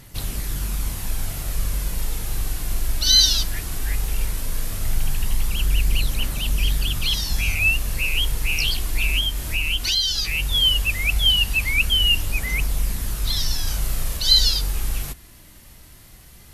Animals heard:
Eurasian Skylark, Hawaii Amakihi, Red-billed Leiothrix